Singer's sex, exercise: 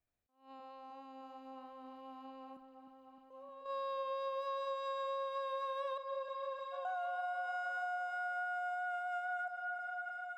female, long tones